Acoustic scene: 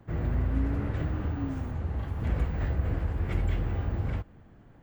bus